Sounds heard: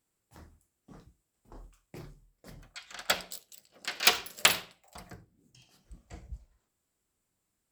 door open close, footsteps, keychain